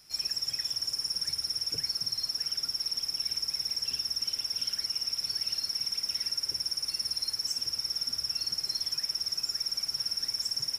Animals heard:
Red-backed Scrub-Robin